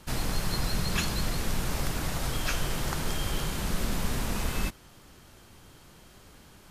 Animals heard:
Blue Jay, Red Squirrel, Yellow-rumped Warbler